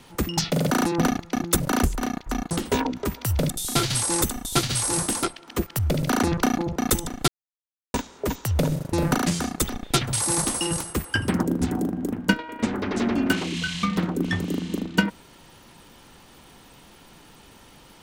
This loop has been created using the program Live included Ableton 5and krypt ensamble electronic sequencer drums plug in in the packet of reaktorelectronic instrument 2 xt